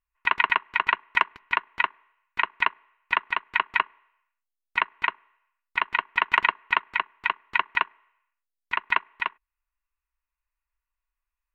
Virtual Keyboard Types
Sound of virtual typing
digital, keyboard, taps, typing, virtual